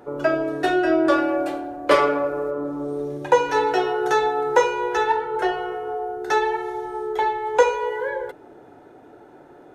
I played 2 minutes of the classic Mei Hua San Nong (梅花三弄), and recorded it with iPhone.
Gu, Chinese, string, music, Zheng, ancient, instrument